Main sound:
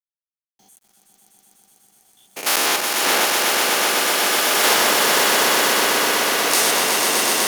sneeze